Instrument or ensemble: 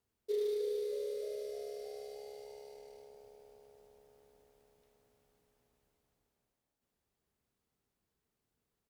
mbira mavembe (gandanga)